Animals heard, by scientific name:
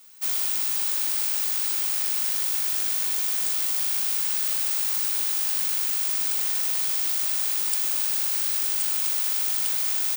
Isophya modestior